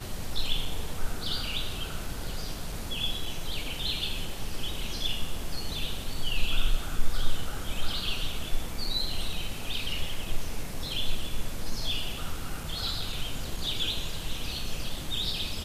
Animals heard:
American Crow, Red-eyed Vireo